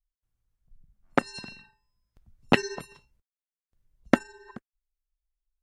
TELV 152 Metal Tool Drop
metal tools hitting ground
disarm, floor, hit, iron, metal, sword